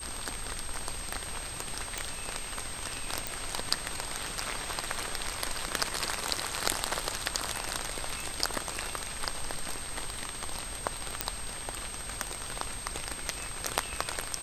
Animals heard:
American Robin